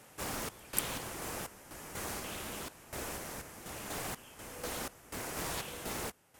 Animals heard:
Red-eyed Vireo